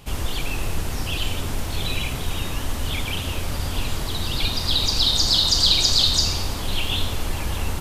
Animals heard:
Black-throated Green Warbler, Ovenbird, Red-eyed Vireo